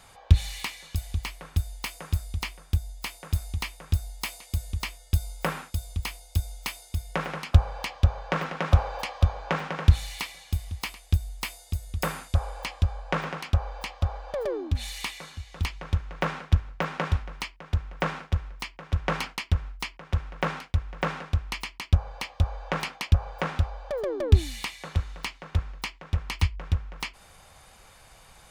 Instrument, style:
drum kit, rock